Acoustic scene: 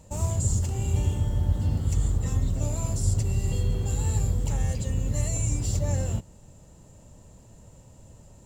car